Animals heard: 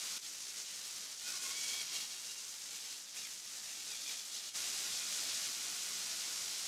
Ovenbird, Wood Thrush